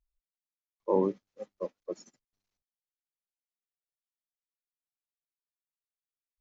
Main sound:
cough